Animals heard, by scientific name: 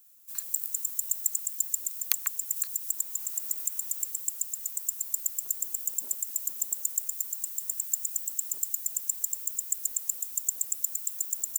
Decticus albifrons